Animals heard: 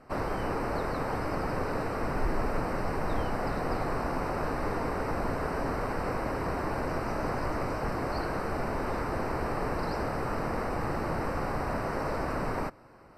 Dusky Flycatcher, Fox Sparrow